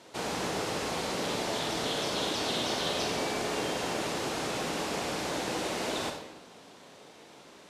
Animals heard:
Hermit Thrush, Ovenbird